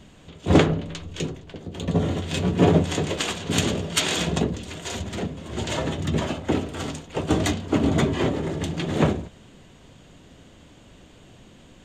Contact mic recording on a large metal storage case. Rubbing a small, bumpy ball on the surface.